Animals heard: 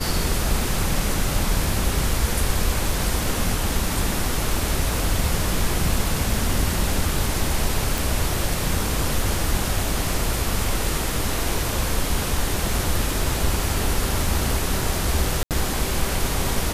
Orange-crowned Warbler